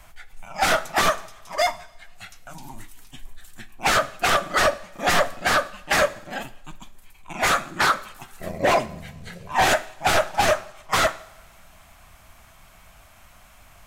Dog Bark
Barking of dog
Barking-dog, Bark, Dog